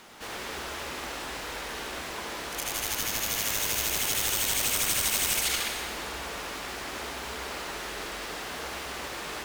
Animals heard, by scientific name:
Stenobothrus stigmaticus